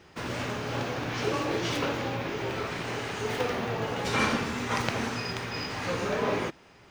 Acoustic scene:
elevator